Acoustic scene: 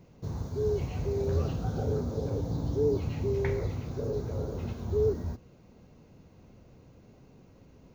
park